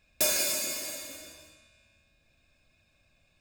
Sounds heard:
hi-hat, cymbal, percussion, musical instrument, music